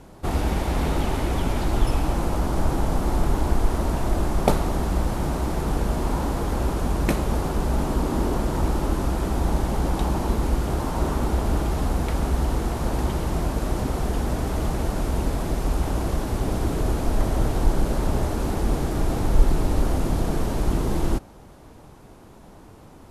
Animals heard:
Northern Cardinal